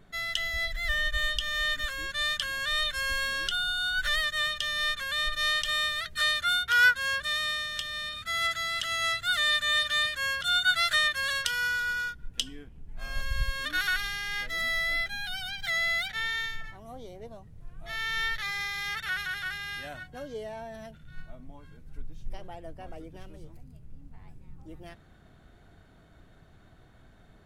Recording of some traditional vietnamese Intruments
instrument, vietnam, strings, violin